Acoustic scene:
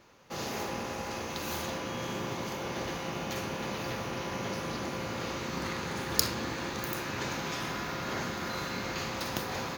residential area